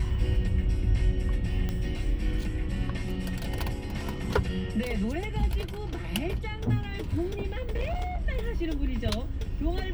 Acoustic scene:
car